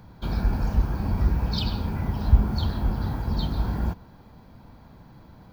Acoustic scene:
park